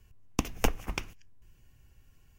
This sound could be described as a stumble or a trip. Made with sneakers on a tile floor. Recorded with a Turtle Beach P11 headset and processed through Audacity.